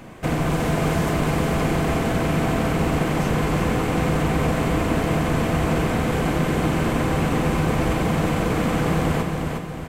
Humming machinery
55 seconds of constant hum
humming, fan, buzz